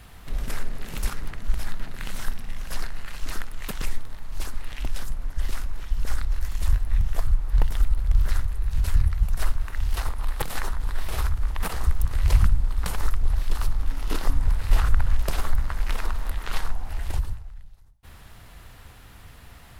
Walking, gravel
A recording of me walking on gravel towards Klosterängshöjden in Northern Lund, Sweden.
field-recording, ambience, gravel, nature, foley, hill, ambient, Walking